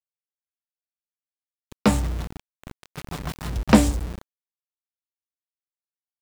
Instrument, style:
drum kit, funk